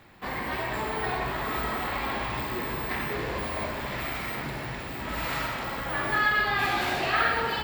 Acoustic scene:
cafe